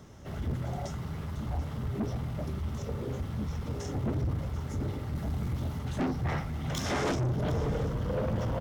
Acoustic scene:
bus